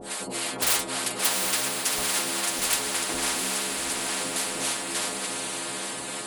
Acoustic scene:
kitchen